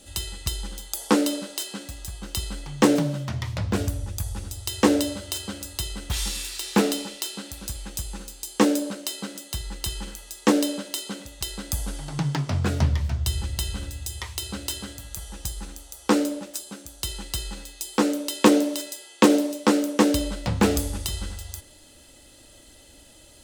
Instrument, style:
drum kit, afrocuban